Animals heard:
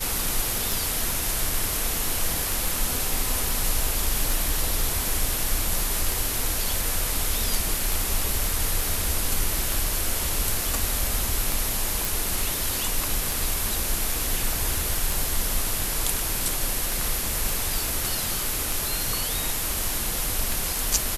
Hawaii Amakihi, Japanese Bush Warbler